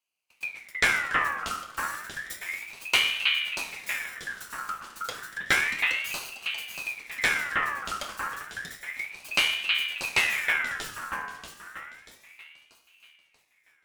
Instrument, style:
drum kit, latin